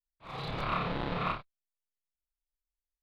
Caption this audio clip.
guacamolly swello die3
Small processed chunk of _swello_die2. Short length makes temp distortion less noticeable. Nice grind/bass towards end.
grind, distortion, swell, bass